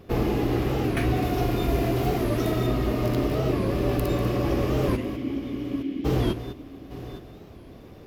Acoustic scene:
subway